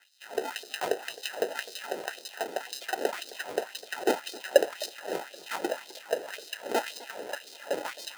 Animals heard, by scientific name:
Boana bischoffi, Leptodactylus latrans, Sphaenorhynchus surdus